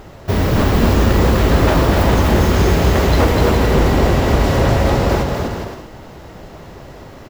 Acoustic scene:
subway station